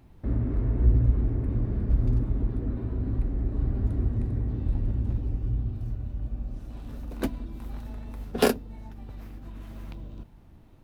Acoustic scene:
car